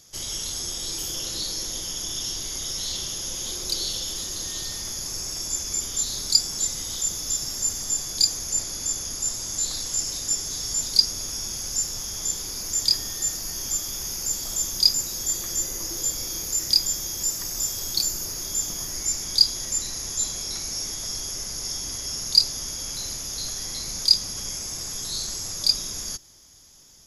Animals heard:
Hauxwell's Thrush